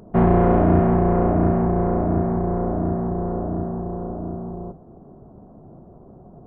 Distorted and echoed flute phrases played on my Casio synth.